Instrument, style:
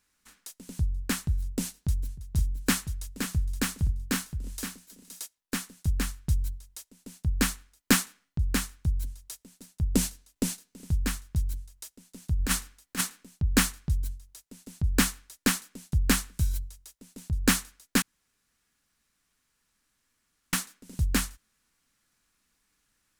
drum kit, funk